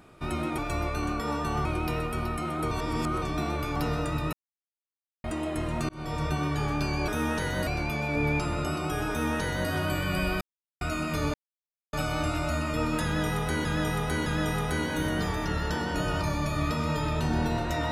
short loops 20 02 2015 2
made in ableton live 9 lite
- vst plugins : Alchemy
- midi instrument ; novation launchkey 49 midi keyboard
you may also alter/reverse/adjust whatever in any editor
please leave the tag intact
gameloop game music loop games dark sound melody tune church
church, dark, game, gameloop, games, loop, melody, music, sound, tune